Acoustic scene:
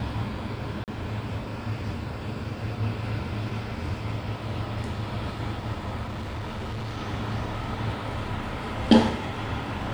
residential area